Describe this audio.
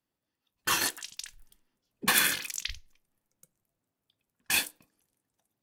Spitting Blood 01
Recording of spitting liquid. Recorded using a Sennheiser 416 and Sound Devices 552.